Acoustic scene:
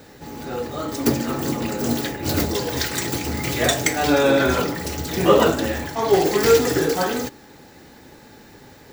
kitchen